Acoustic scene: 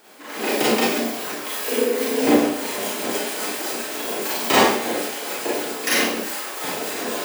kitchen